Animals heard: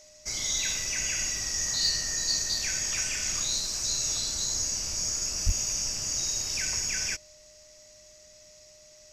Buff-breasted Wren, Pygmy Antwren, Rufous-fronted Antthrush